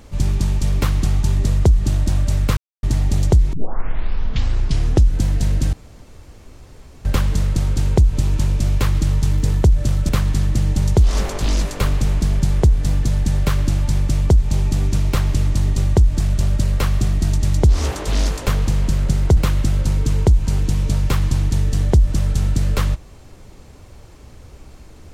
Action Background Music
Track: 46
Genre: Action
Trying new composition
background, bass, brass, dubstep, loop, music, rhythm, trance, trap